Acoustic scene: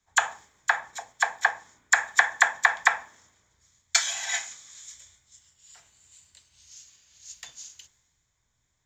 kitchen